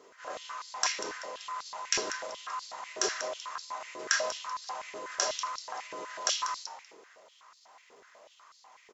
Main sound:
valve